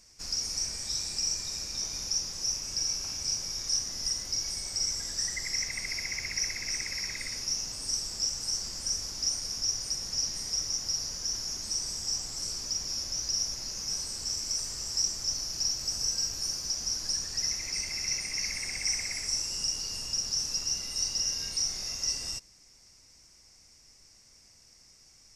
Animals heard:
Black-faced Antthrush, Plumbeous Antbird